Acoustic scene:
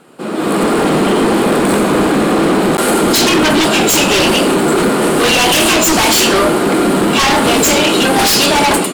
subway